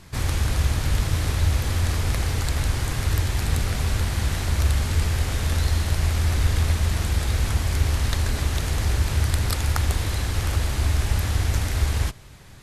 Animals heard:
Eastern Wood-Pewee